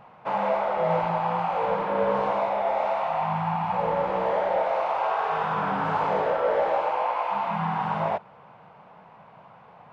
ambient, tense soundscapes and rumbles based on ambient/soundfield microphone recording inside a running train.
cinematic, subway, rumble, noise, processed, electronic, ambience, reverb, metro, theatre, atmosphere, dark, intro, eerie, strange, train, sci-fi, soundscape